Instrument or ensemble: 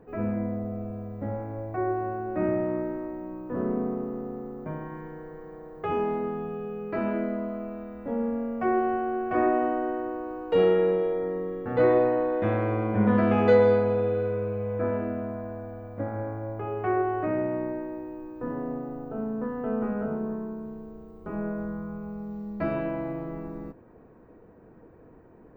solo piano